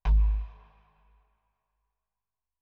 BASS RVB 6
bass, reverb